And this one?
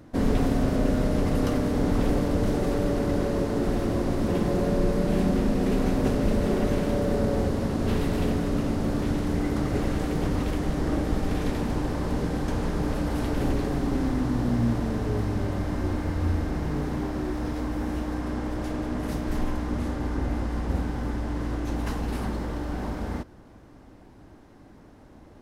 My evening trip in an old trolleybus.
amdient, traffic, city